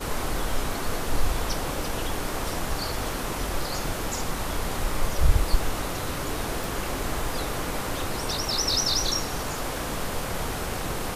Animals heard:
Dusky Flycatcher, MacGillivray's Warbler